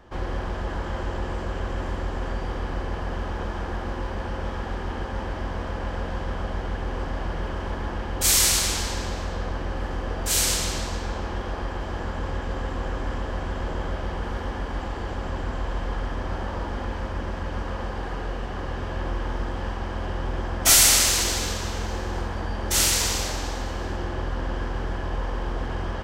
Train Engine Starts
A train starting it's engine at Scarborough station. I didn't see the point in including the middle bit, as it sat there for about ten minutes making the same sound.- Recorded with my Zoom H2 -
train, motor